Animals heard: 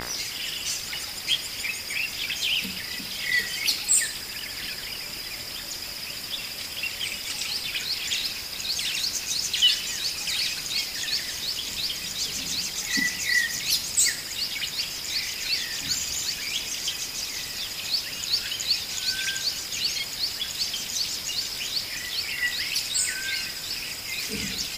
Red-cheeked Cordonbleu